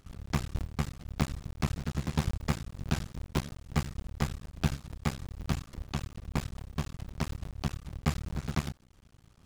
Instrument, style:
drum kit, punk